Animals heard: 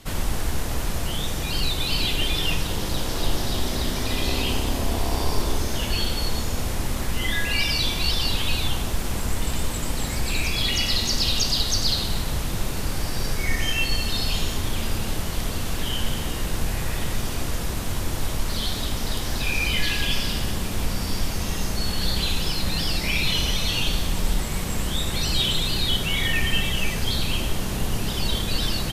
Black-and-white Warbler, Black-throated Green Warbler, Ovenbird, Red-eyed Vireo, Veery, Wood Thrush